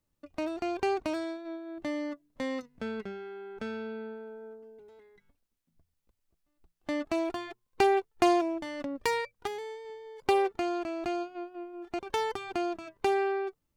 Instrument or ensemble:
acoustic guitar